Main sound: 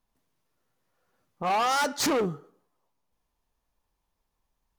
sneeze